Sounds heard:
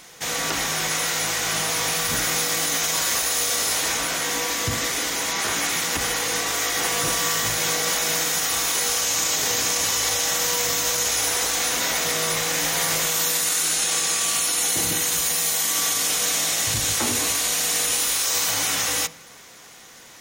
vacuum cleaner